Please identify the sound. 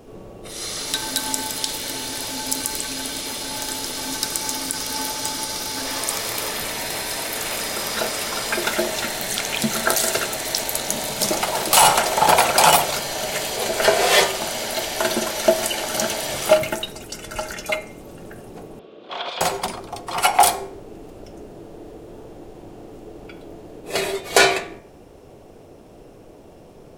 Kitchen.Dishes.Sink.Fussing
Me fussing in my friend's kitchen. Plates being scraped, stacked and clinking at close proximity. Includes Cutlery and glasses as well. Water running lightly at first, then off, then with more pressure. Recorded on a Zoom h4.
cutlery-clinking, Washing-dishes